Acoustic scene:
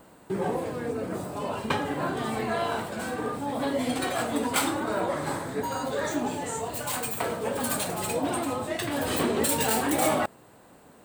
restaurant